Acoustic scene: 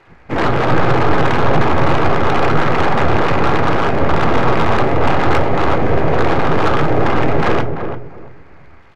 park